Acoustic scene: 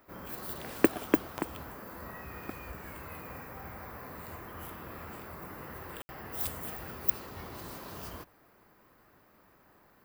park